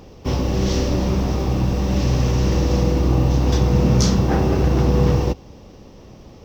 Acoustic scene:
elevator